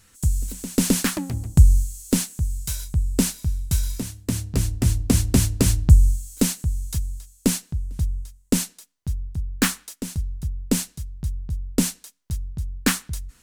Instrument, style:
drum kit, rock